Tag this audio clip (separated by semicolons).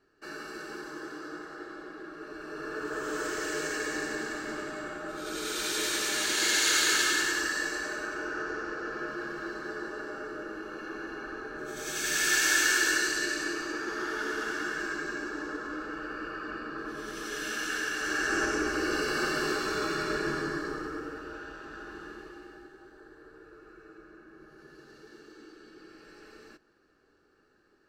creepy; ghost; haunting; scary; whisper